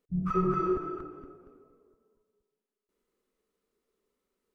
I used FL Studio 11 to create this effect, I filter the sound with Gross Beat plugins.
computer, digital, electric, freaky, future, fxs, lo-fi, robotic, sound-design